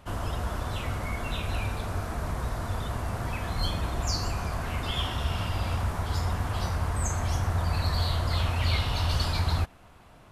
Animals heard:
Gray Catbird, Red-winged Blackbird